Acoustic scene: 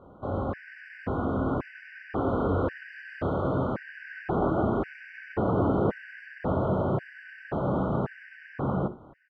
street